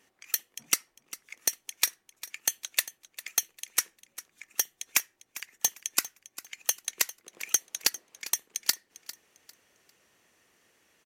The sound of a Zippo lighter .Only the sound of opening and closing. Very clear and a little fast.